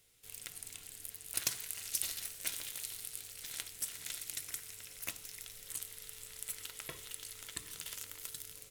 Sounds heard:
frying (food), domestic sounds and home sounds